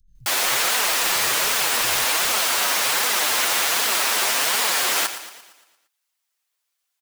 tweaknology rising-up02
made with black retangle (Reaktor ensemble) this is part of a pack of short cuts from the same session
noise, glitch, cyborg, mutant, computer, effect, transformers, soundesign, robot, analog, lab, fx, sci-fi, digital, hi-tech, soundeffect, electro